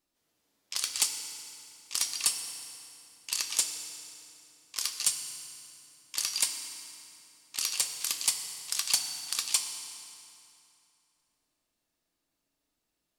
Racking slide on 1911 handgun.